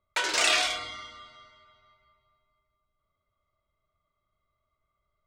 Sample of marimba resonance pipes stroked by various mallets and sticks.